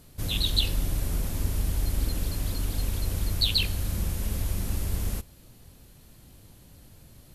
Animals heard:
Eurasian Skylark, Hawaii Amakihi